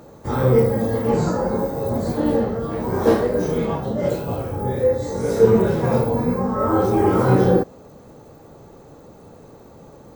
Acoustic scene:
crowded indoor